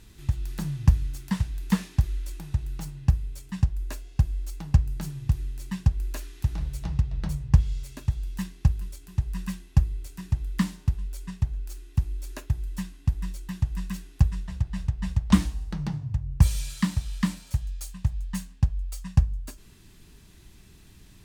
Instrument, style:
drum kit, afrocuban